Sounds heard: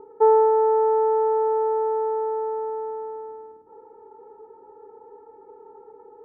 keyboard (musical), musical instrument, music